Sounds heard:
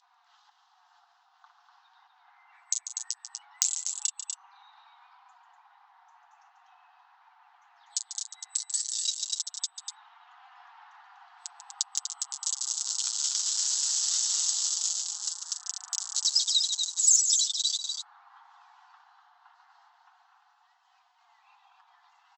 footsteps